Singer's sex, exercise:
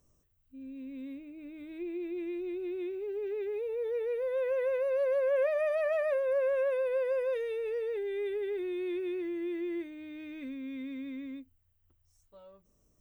female, scales